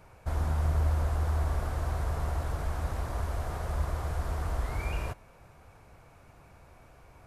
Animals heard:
Great Crested Flycatcher